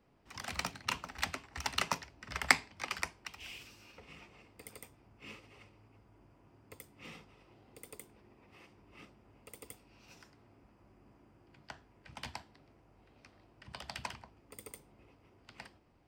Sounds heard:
keyboard typing